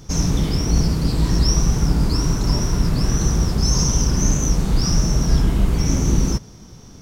summer on the balcony
balcony, field-recording, summer, test